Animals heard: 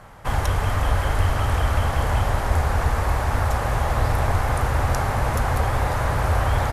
Northern Cardinal